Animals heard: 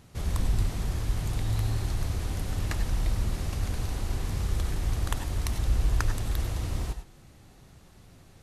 Eastern Wood-Pewee